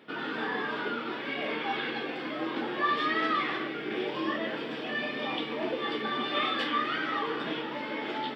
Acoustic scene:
park